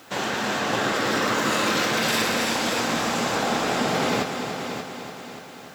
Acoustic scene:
street